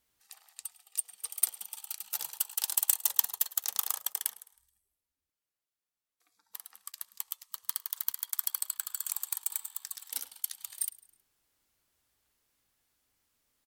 broken umbrella squeaks
It might be useful for tiny robots or other little technical creatures :)